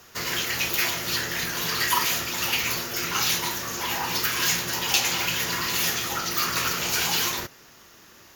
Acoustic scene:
restroom